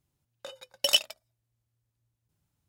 Ice Into Martini Shaker FF287
Dropping ice into martini shaker, ice hitting metal twice
ice, martini-shaker, metal